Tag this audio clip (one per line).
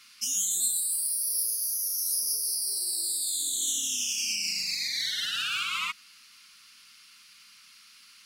processed
sound
synthetic